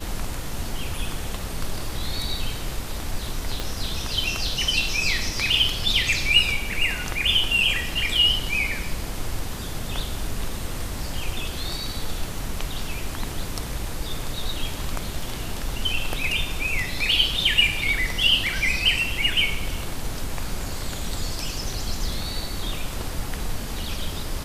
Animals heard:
Black-and-white Warbler, Chestnut-sided Warbler, Common Yellowthroat, Hermit Thrush, Ovenbird, Red-eyed Vireo, Rose-breasted Grosbeak